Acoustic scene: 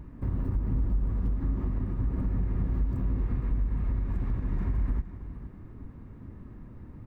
car